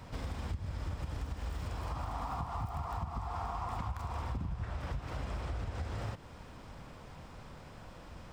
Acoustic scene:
residential area